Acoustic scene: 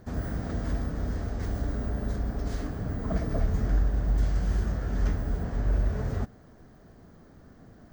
bus